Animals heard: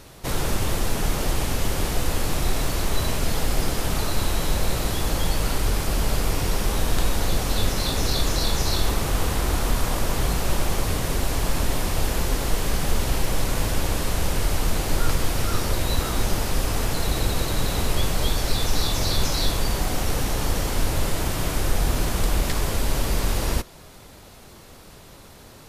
American Crow, Black-throated Green Warbler, Ovenbird, Winter Wren